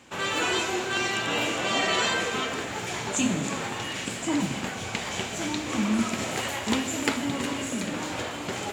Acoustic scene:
subway station